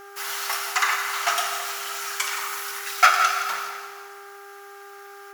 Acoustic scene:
kitchen